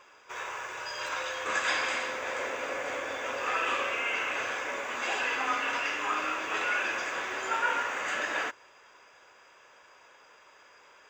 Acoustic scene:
subway